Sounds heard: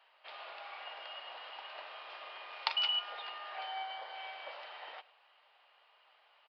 walk and footsteps, subway and metro and underground, rail transport, vehicle